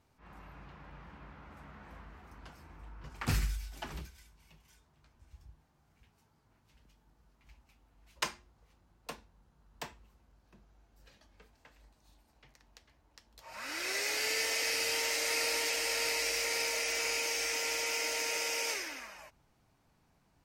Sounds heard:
footsteps, light switch, vacuum cleaner, window open close